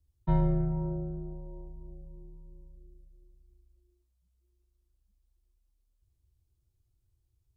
G2 thin strs
Standard open G chord except the E (1st) string which has the 3rd fret held; but the only strings played are the E (1st), B (2nd), and G (3rd). Up strum. If any of these samples have any errors or faults, please tell me.
clean, guitar, nylon-guitar, open-chords